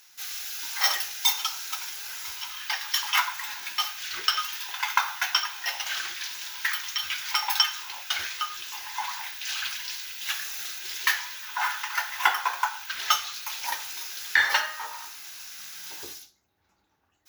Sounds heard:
cutlery dishes, running water